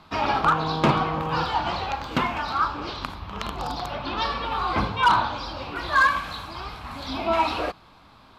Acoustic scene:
park